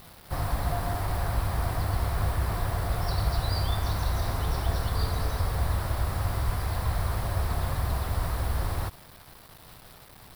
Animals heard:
American Goldfinch